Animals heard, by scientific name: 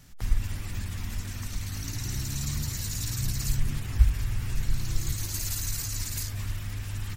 Chorthippus biguttulus